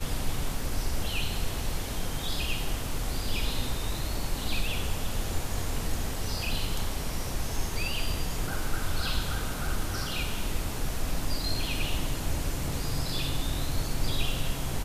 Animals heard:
American Crow, Black-throated Green Warbler, Blackburnian Warbler, Eastern Wood pewee, Great Crested Flycatcher, Red-eyed Vireo